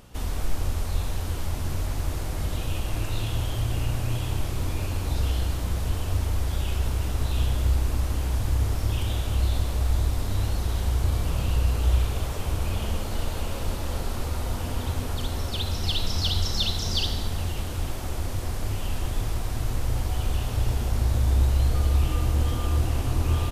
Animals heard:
Eastern Wood pewee, Ovenbird, Red-eyed Vireo, Scarlet Tanager